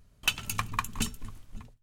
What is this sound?
Metal Glass Objects Rattling 2
Shaking something small, metallic and plastic. Recorded in stereo with Zoom H4 and Rode NT4.
iron, metal, metallic, rattling, shaking